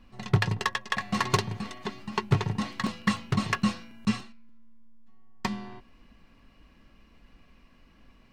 ragga percussion, just like the name. how ironic!